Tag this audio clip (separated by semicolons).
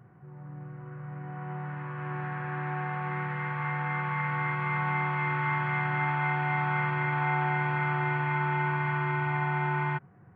swell; synth; pad